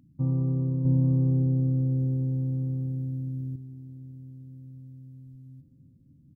C Major. E (6th) string 8th fret, A (5th) string 7th fret, D (4th) string 5th fret. If any of these samples have any errors or faults, please tell me.
bar-chords, chords, guitar, nylon-guitar